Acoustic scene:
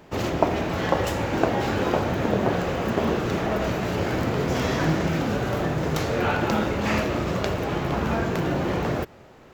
crowded indoor